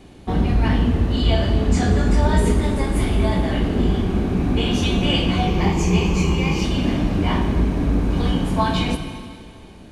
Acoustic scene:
subway